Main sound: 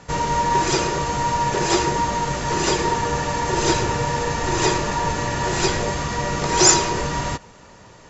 slide rail